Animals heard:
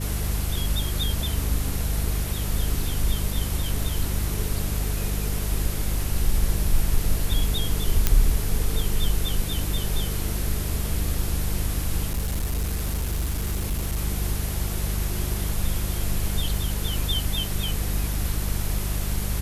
Chinese Hwamei